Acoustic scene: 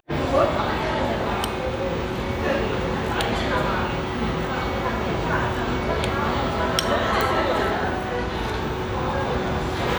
restaurant